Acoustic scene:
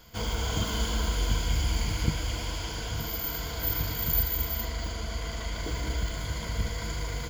street